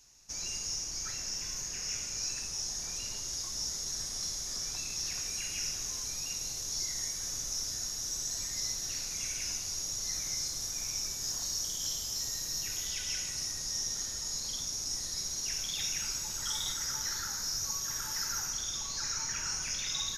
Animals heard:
Black-faced Antthrush, Buff-breasted Wren, Hauxwell's Thrush, Screaming Piha, Thrush-like Wren, unidentified bird